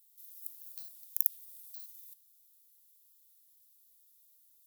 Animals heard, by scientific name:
Isophya camptoxypha